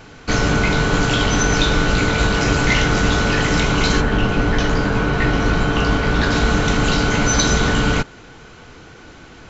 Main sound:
pump